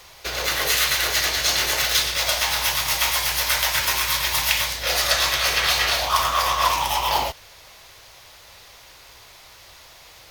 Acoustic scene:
restroom